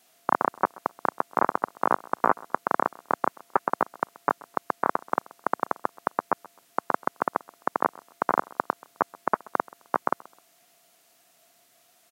This is just a cable not plugged into anything going into a Nord Modular patch. So basically filtered and manipulated noise!
crackle, bits, nord, noise